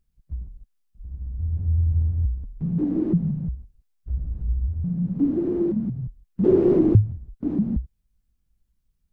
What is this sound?
atlas3q-1noise-16bit
Sonification of collision display data from the CERN Large Hadron Collider. Sonification done by loading an image from the ATLAS live display and processing with a Max/MSP/Jitter patch. This is the filtered noise channel of a three-channel rendering.
data, filtered, physics, hadron, sonification, collider, large, experiment, noise, proton, lhc, atlas